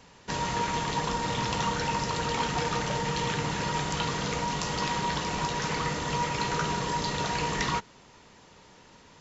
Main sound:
pump